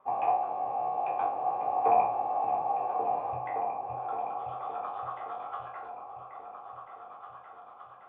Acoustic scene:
restroom